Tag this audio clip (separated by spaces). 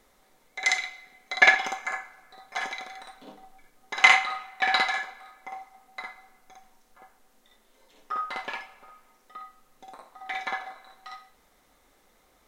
block blocks clink clonk wooden